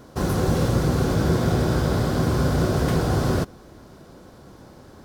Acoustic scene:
subway